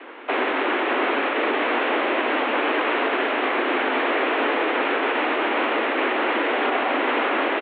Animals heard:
Black-throated Green Warbler